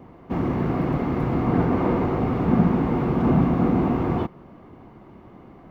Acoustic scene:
subway